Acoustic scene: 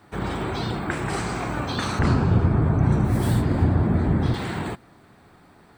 park